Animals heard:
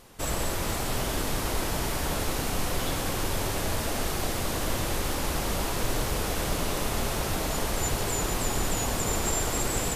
Golden-crowned Kinglet, Western Tanager